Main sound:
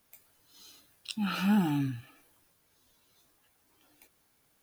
sigh